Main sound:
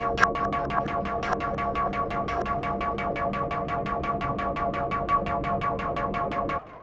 valve